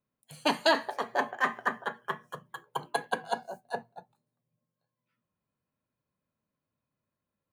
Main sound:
laughter